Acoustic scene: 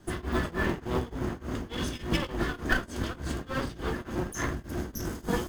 subway